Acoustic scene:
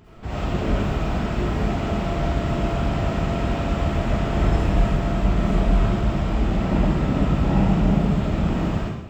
subway